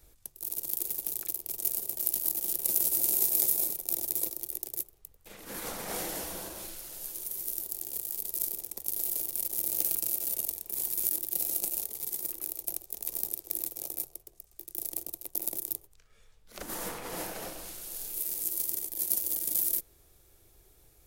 gravel falling into foley pit